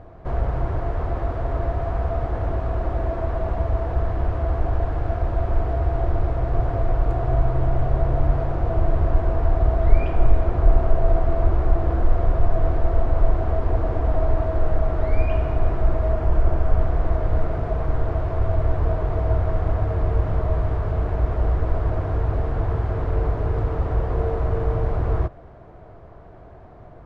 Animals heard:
Great Crested Flycatcher